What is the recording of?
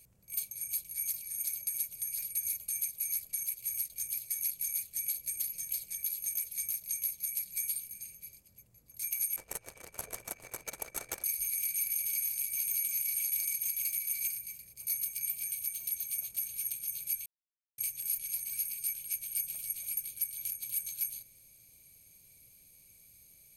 Sleigh Bells Shaking
Me shaking some sleigh bells at various speeds. Recorded at a Foley session at my sound design class with a TASCAM portable recorder.